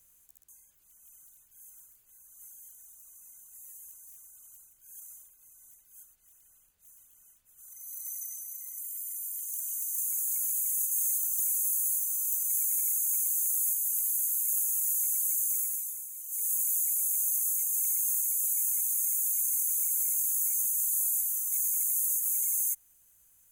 Ratón inalámbrico
field-recording, electromagnetic